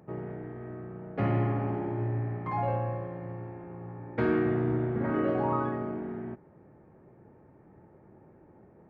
Emotional Piano 003 (D#m-80)
Emotional Piano 003 Key: D#m - BPM 80
Chord, Cinematic, Emotional, Film, Hollywood, Loop, Movie, Piano, Progression